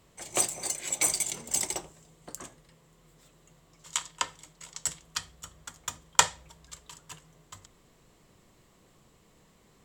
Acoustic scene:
kitchen